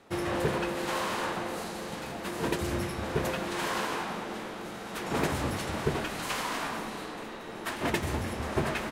Field recording from Whirlpool factory in Wroclaw Poland. Big machines and soundscapes